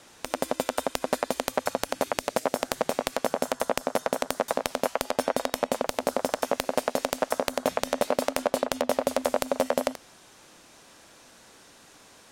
Boolean Acid Hats
Electronic hi-hats percussionloop
electronic, high-hats-loop, percussion